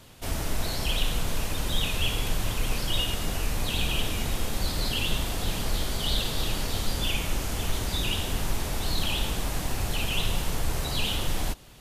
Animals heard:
Ovenbird, Red-eyed Vireo